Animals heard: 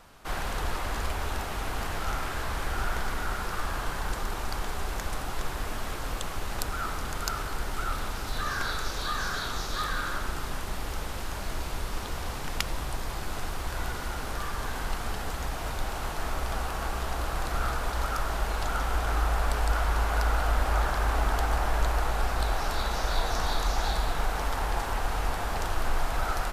American Crow, Ovenbird